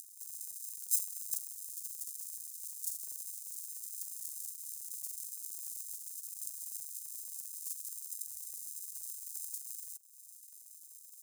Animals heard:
Fork-tailed Drongo, Red-headed Weaver